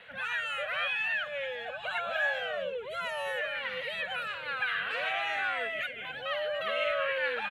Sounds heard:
cheering, human group actions